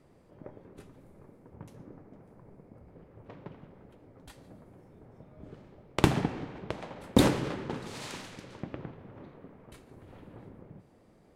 Fireworks New Year´s Eve
Midnight celebration of New Year´s Eve in a residential quarter of Prague. Fireworks, explosions, fire-crackers, rockets, loud sounds. Ambience. Recorded by Zoom H4n and normalized.
celebration, Eve, explosion, fire-crackers, firecrackers, fire-works, fireworks, New, rocket, s, year